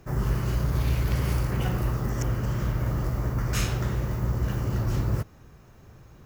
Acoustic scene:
crowded indoor